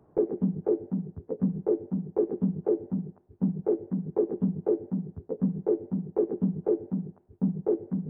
cw-120bpm-e-ResoSeq a
This is a lopass filtered noise sequence from the waldorf microwave 1. one of the last sold units with analog filters.
recording of the waldorf microwave is done with a motu audio interface and ableton live sequencer software.
Waldorf-Microwave, Synth, Resonance, Noise